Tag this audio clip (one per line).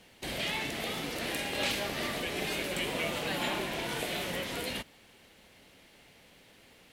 christmas-market
marche-de-noel
Alsace
ambiance
people
talking
street-ambience
languages
field-recording
market
crowd
Christkindelsmarik
Strasbourg
city